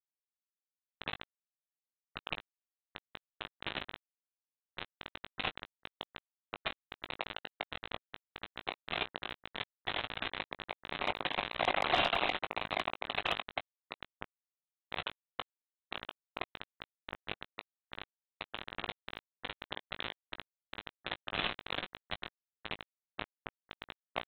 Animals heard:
Black-capped Chickadee, Blackburnian Warbler, Hermit Thrush, Ovenbird, Red-eyed Vireo, Winter Wren